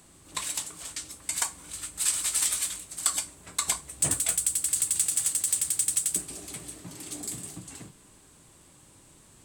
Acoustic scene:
kitchen